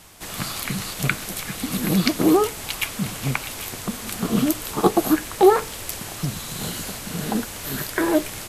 old cat eating
Old cat is eating her dinner.
Recorded with a Nikon CoolPix S6200.
sound, cat, chew, eating, pets, licking, pet, animal, eat, kitty, lick, old, chewing